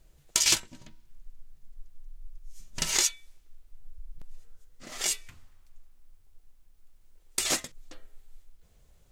metal sign on metal stand
putting a metal streetsign into its stand
stand, sign, metal